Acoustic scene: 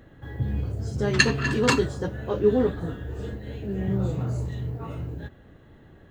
cafe